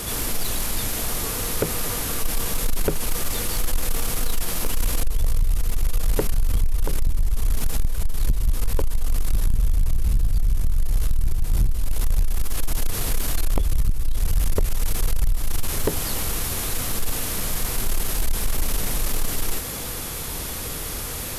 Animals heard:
House Finch